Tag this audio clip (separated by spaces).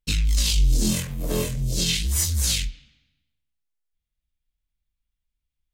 Reese Dubstep Drop Electronic Bass Dance